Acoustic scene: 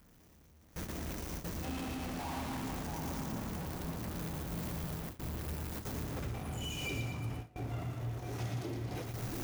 elevator